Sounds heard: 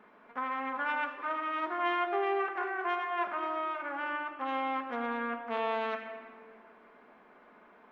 trumpet, brass instrument, musical instrument, music